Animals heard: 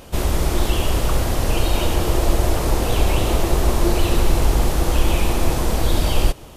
Black-throated Green Warbler, Red-eyed Vireo